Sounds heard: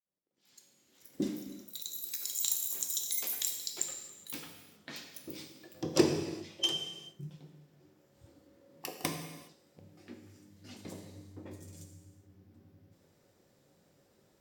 door open close, footsteps, keychain, light switch